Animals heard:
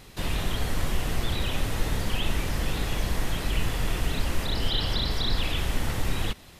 Mourning Warbler, Red-eyed Vireo